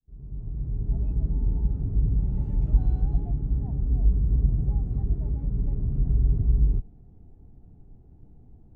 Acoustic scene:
car